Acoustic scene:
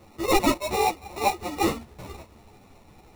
park